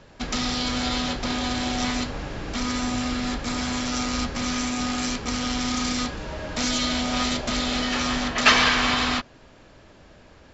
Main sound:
slide rail